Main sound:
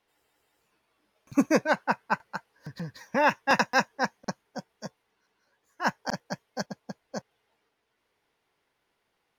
laughter